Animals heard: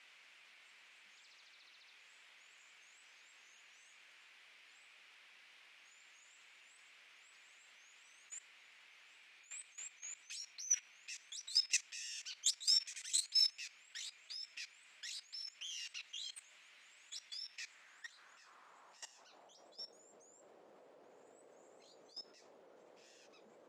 African Gray Flycatcher, Red-cheeked Cordonbleu